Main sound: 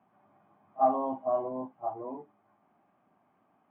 sniff